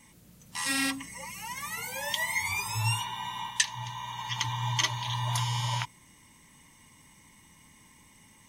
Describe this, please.
Sound of a mechanical hard drive being spun up after pressing a power button. Recorded with a Shure SM58 and post processed with Audacity.
computer, drive, electronic, hard, hdd, machine, mechanical, motor